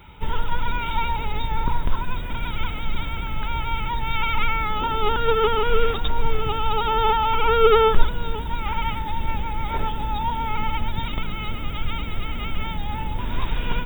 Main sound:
mosquito